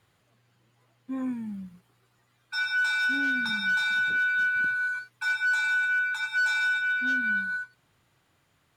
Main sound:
sigh